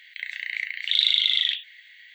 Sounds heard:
chirp and tweet, bird vocalization and bird call and bird song, bird, wild animals, animal